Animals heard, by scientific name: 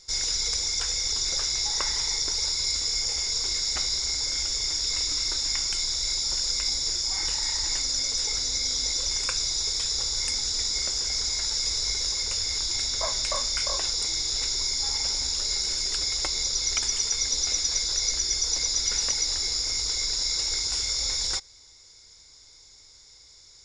Boana albopunctata, Boana lundii